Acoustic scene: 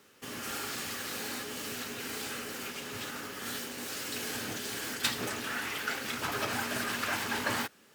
kitchen